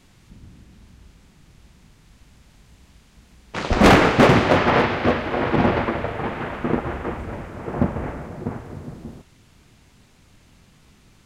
Learning the "tricks" to record thunder claps without clipping. MKH 30/40,SD 722
field-recording, thunder